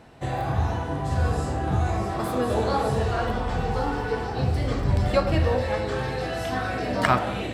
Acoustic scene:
cafe